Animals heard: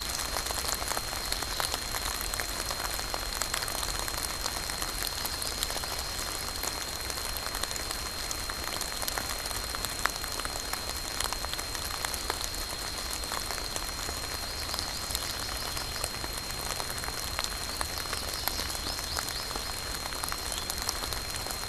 American Goldfinch